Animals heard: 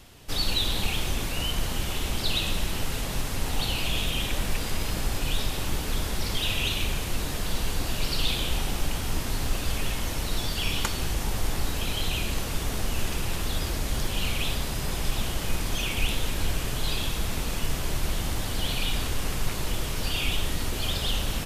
Black-throated Green Warbler, Red-eyed Vireo